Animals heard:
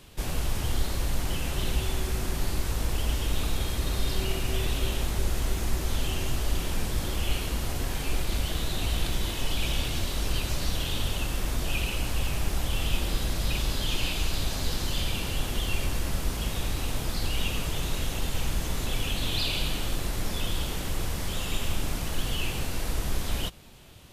Ovenbird, Red-eyed Vireo, Veery